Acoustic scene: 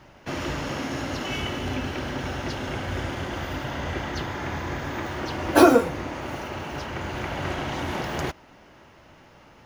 street